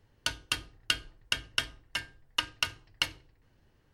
griddlepan-edit
striking the side of a griddle-pan while cooking. Zoom H1.
pan, cooking, kitchen, cook, pot, frying, stove, domestic